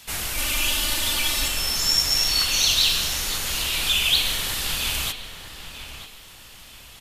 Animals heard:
Black-capped Chickadee, Black-throated Green Warbler, Red-eyed Vireo, Unknown Mammal